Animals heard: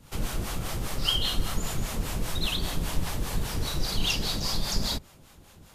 Blue-headed Vireo, Ovenbird, Red-eyed Vireo, Unknown